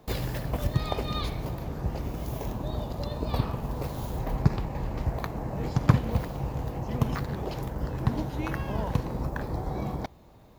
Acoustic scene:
park